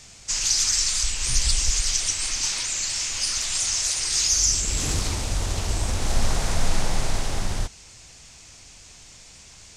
Birds taking of
This is a recording of really big flock of birds, taking a shower on the ground, in my driveway. I decided to see if i was lucky enough to get the sound of them, without disturbing them. I was in luck alright, and i got a real nice sound of their bathing, piping, and later their take-off, as a cat came too close. I would say, there was about 500 - 700 birds, so it gets nice and loud when they fly away.
This was recorded with a TSM PR1 portable digital recorder, with external stereo microphones. Edited in Audacity 1.3.5-beta on ubuntu 8.04.2 linux.
birds, loud, eating, birdbath, take-off, birdflock, birdnoise